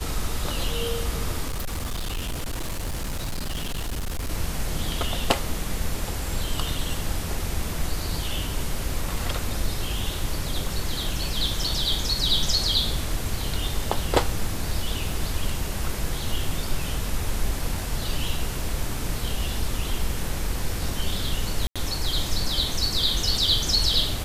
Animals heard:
Golden-crowned Kinglet, Mourning Dove, Ovenbird, Red-eyed Vireo